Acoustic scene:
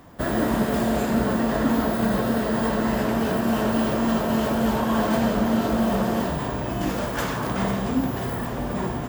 cafe